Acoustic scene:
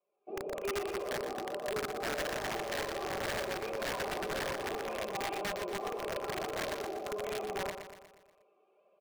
subway